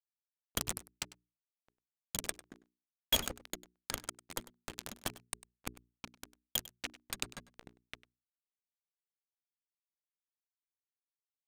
chain clanging
short audio file of chains being knocked against each other slowly
noise, chain, impact, wall, owi, metallic, clang, metal, clatter